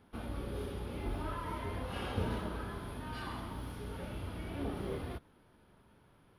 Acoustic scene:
cafe